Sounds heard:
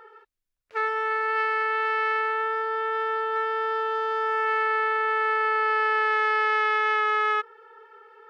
trumpet, brass instrument, musical instrument, music